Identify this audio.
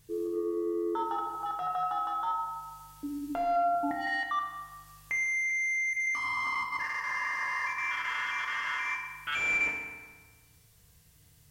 Fake dial-up modem sound (Tape recorded)
This is a **fake** dial-up modem sound. Rendered in SunVox.
communications, tape, cable, modem, telephony, telephone, tone, dtmf, dialing, signal, busy, vintage, phone, recording, dial